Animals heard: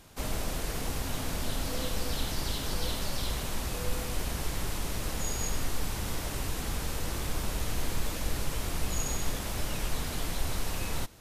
Brown Creeper, Mourning Dove, Ovenbird, Purple Finch